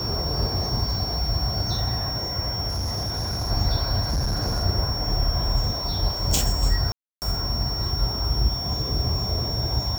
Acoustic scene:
park